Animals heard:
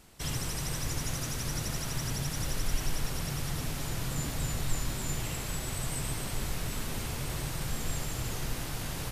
Golden-crowned Kinglet, Western Tanager